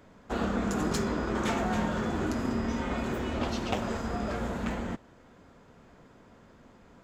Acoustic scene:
crowded indoor